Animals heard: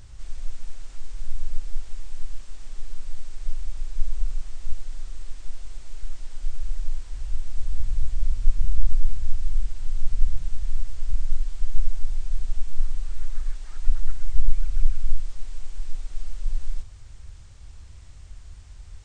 Band-rumped Storm-Petrel